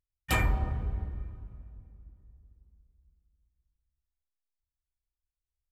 The sound of a cinematic fat hit with a metal top. The sound consists of a set of recordings of hits against a metal oil heater, two synthesized hits, and several metal hits that I got from recordings of the clicking of a folding sofa mechanism. All layers have been pitch-changed. In layers with a metal top, the acoustics of a large hangar are added by a convolution reverb. There is also a lot of EQ, compression, exciter, limiting. Enjoy it. If it does not bother you, share links to your work where this sound was used.